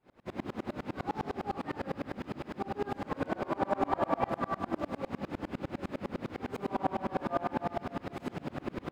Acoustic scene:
subway station